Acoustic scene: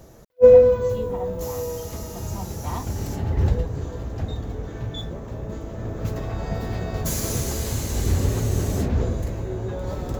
bus